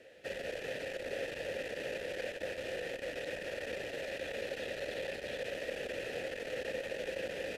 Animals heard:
Ovenbird